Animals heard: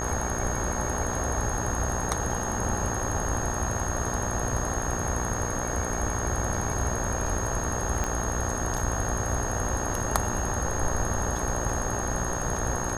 White-breasted Nuthatch